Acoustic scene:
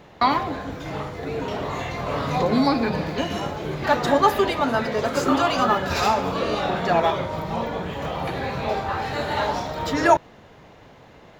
crowded indoor